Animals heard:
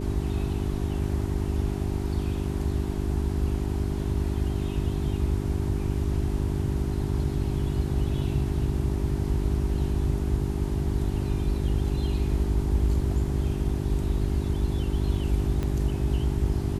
Red-eyed Vireo, Veery